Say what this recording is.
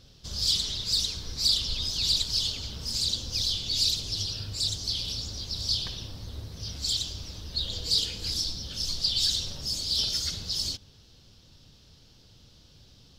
bird ambiance 3
field recording with lots of birds @ a village in Spain.
3rd recording in a group of seven.